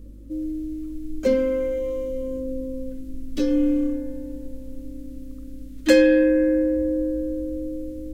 Harp Improvisation Just Take the pieces you need Raw from recording
Plucked, Improvisation, Strings, Ethnic